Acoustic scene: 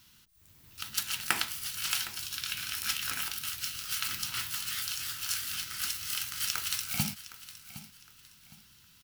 restroom